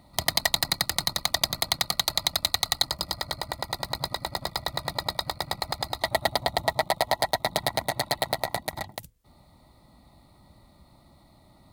Drilling Fast
Over 1 minute of a fast drilling sound. Made from some sort of clockwork touching the mic and running really fast. Can also sound a bit like a machine gun or another weapon :)
weapon, sci-fi, mechanical, gun, Drilling, tick, mechanism, continuous, machine, pendulum, machine-gun, time, ticking, clockwork, fast, clock, long